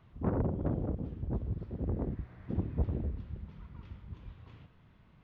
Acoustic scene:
residential area